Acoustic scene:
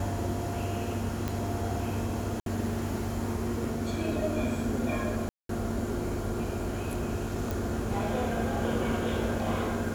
subway station